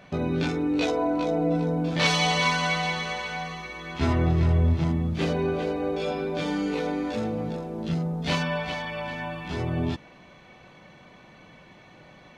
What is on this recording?
Harmonic Floating 5ths
Processed harmonics with floating 5ths. Recorded with a Fender (American made) Stratocaster with noiseless pickups, through a DigiTech GSP2101 Pro Artist tube processor.